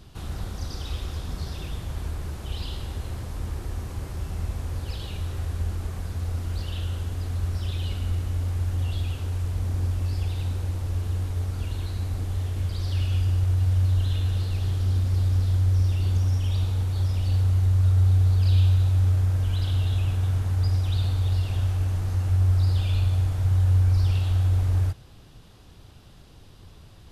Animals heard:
Red-eyed Vireo